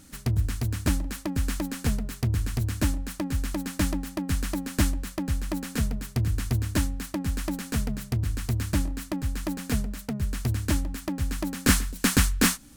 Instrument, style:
drum kit, latin